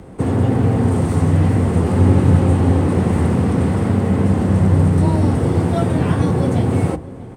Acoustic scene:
bus